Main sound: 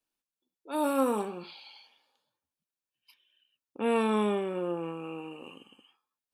sigh